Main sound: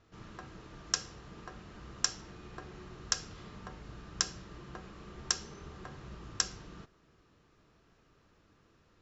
valve